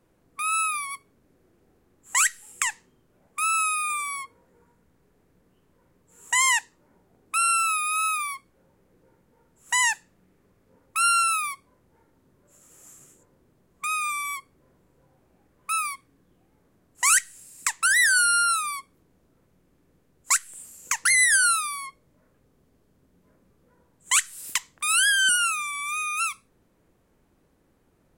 squeak-toy-squeeze full02
A rubber squeaky toy being squeezed. Recorded with a Zoom H4n portable recorder.